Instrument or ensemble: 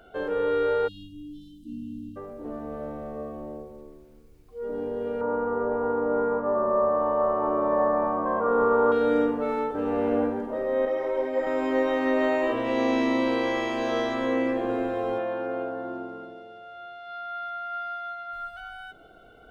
wind octet